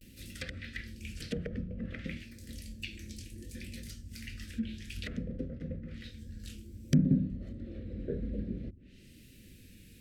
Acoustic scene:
restroom